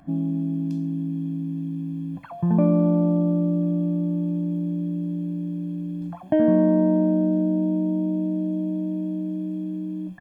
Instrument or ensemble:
electric guitar